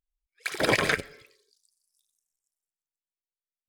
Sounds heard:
gurgling, water